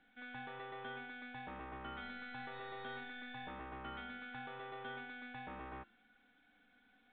Horror Chase (Loop)
Something is behind me and it's running towards me. Short 8-bit music loop made in Bosca Ceoil.
0, 16-bit, 8, 8-bit, amazing, arcade, audio, best, bit, bits, chase, commercial, common, domain, free, game, good, horror, indie, loop, loops, music, old, pixel, public, retro, royalty, sense, use